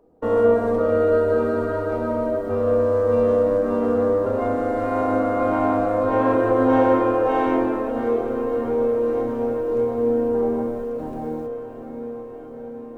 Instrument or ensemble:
wind octet